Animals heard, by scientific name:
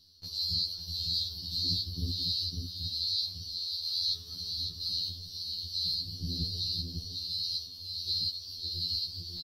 Cyclochila australasiae